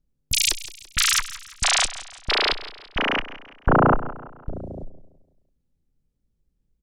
moog mod filter13
Moog Prodigy modulation filter sounds
Recorded using an original 1970s Moog Prodigy synthesiser
70s, effect, fiction, moog, prodigy, retro, science, sci-fi, space, synth, synthesiser